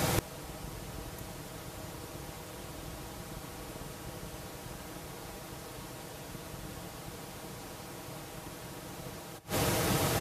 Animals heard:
Golden-crowned Kinglet